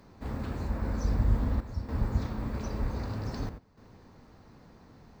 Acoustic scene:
residential area